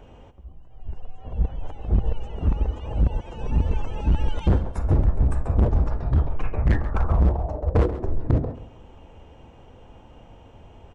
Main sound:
singing